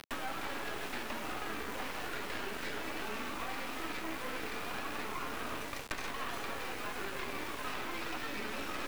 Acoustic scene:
restaurant